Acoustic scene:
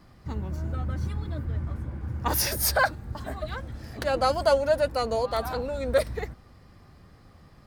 car